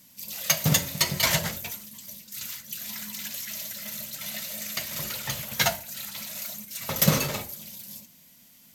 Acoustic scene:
kitchen